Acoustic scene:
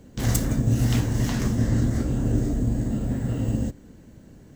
elevator